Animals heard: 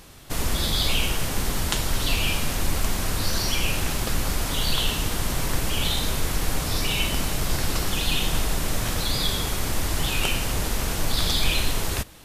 Red-eyed Vireo